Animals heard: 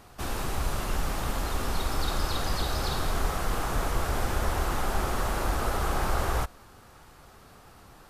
Ovenbird